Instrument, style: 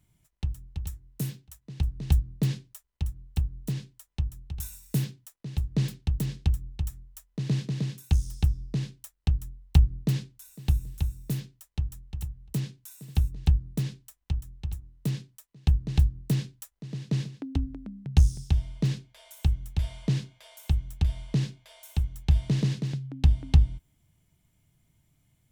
drum kit, rock